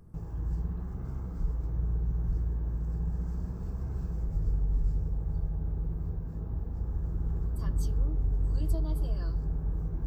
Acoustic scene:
car